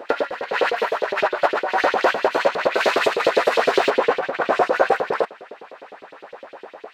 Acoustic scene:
crowded indoor